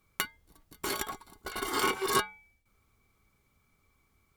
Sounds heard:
dishes and pots and pans, glass, domestic sounds and home sounds